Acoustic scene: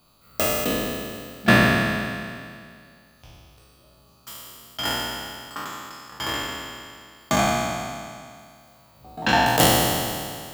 kitchen